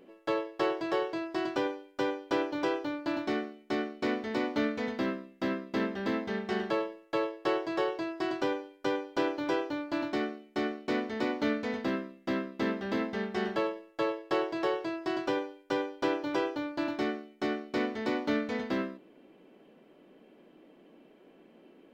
happy chord progression
140bpm, 90s, dance, happy, hardcore, midi, oldschool, oldskool, piano, rave, techno